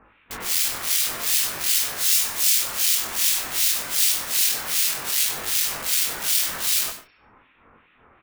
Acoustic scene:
street